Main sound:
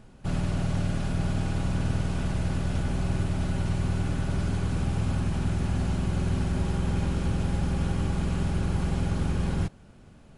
washing machine